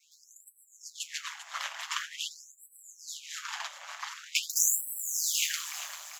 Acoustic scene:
kitchen